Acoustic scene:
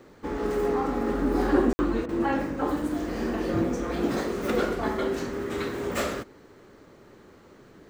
cafe